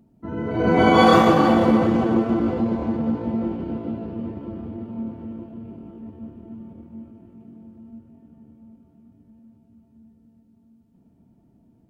harp band filtered sample remix